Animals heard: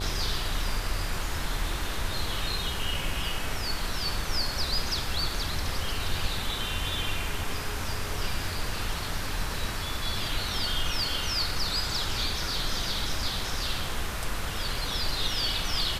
Black-capped Chickadee, Louisiana Waterthrush, Ovenbird, Veery